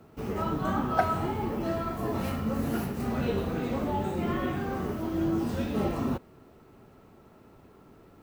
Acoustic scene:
cafe